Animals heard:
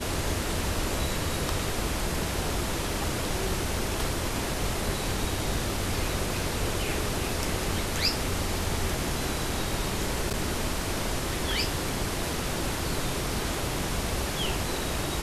Azara's Spinetail